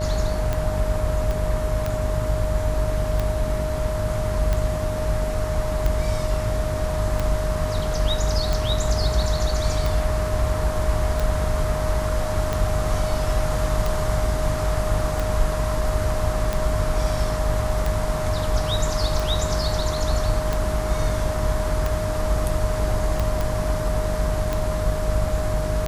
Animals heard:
American Goldfinch, Gray Catbird